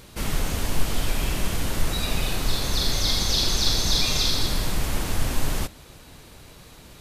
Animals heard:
Blue Jay, Ovenbird, Red-eyed Vireo